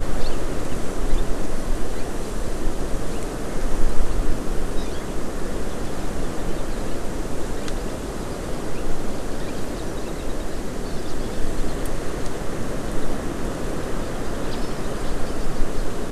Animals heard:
Hawaii Amakihi